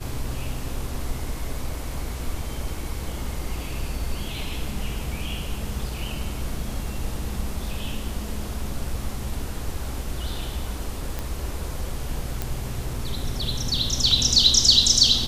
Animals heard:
Black-throated Green Warbler, Hermit Thrush, Ovenbird, Pileated Woodpecker, Red-eyed Vireo, Scarlet Tanager